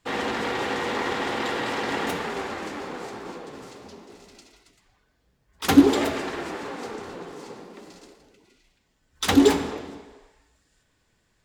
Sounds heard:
mechanisms